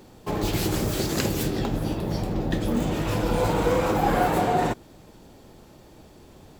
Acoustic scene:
elevator